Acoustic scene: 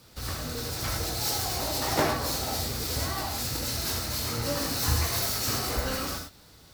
restaurant